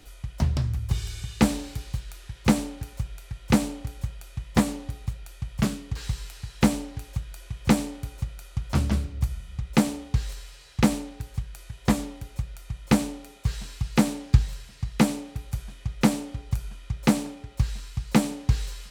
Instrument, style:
drum kit, rock